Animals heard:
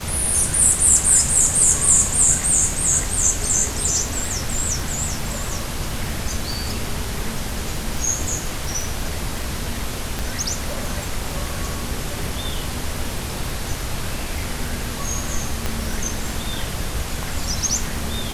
Cabanis's Wren, Rufous-tailed Hummingbird, White-eared Ground-Sparrow